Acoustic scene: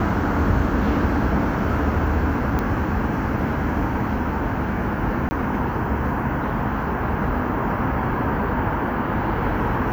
street